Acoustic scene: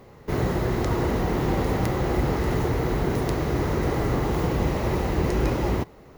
crowded indoor